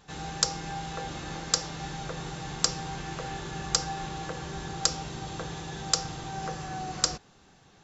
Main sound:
valve